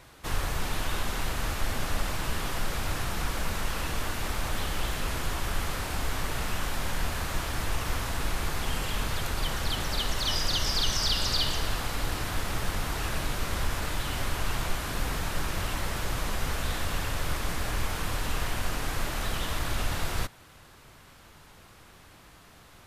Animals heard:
Louisiana Waterthrush, Ovenbird, Red-eyed Vireo